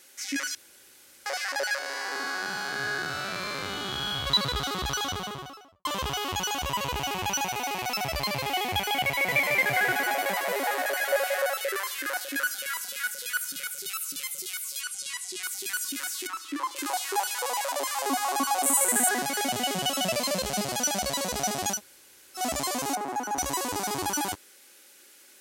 Chip Dipper G Hiroshi 100
Very stylish and retro sounding sound synth made in ableton live
8-bit, arcade, chip, chippy, chiptune, computer, decimated, lo-fi, noise, retro, sweep, vgm, video-game